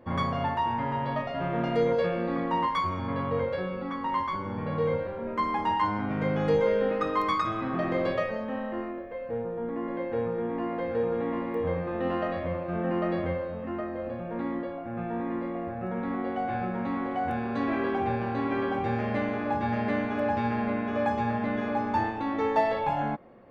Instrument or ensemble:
solo piano